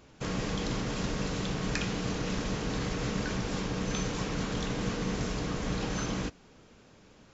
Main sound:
pump